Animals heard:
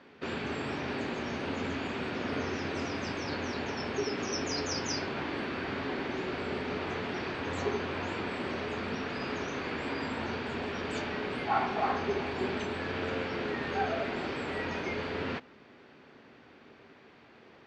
Slate-throated Redstart, unidentified bird